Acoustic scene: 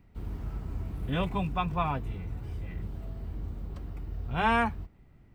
car